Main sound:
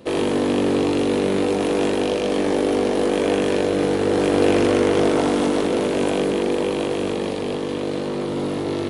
lawn mower